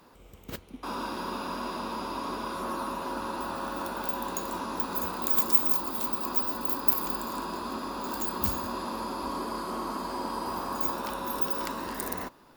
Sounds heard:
keychain, vacuum cleaner